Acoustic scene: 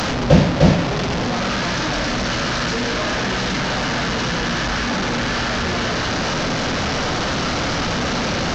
cafe